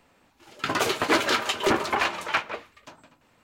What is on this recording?
falling-planks-watering-can-platic-toys
A medley of planks, a watering can, some plastic toys, al stacked and then pushed over, crashing on the stone floor outside my house.
crash, falling-planks